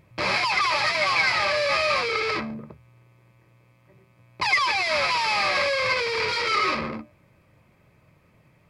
Two pick slides from my guitar. Maybe they're both useful but I like the second one more.